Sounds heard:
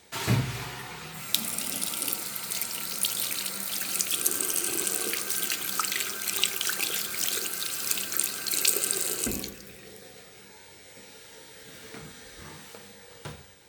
footsteps, running water, toilet flushing